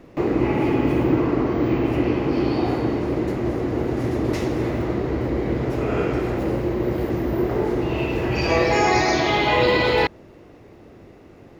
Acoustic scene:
subway station